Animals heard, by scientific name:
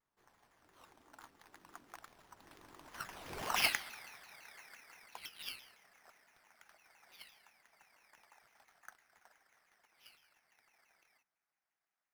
Dendropsophus minutus, Elachistocleis matogrosso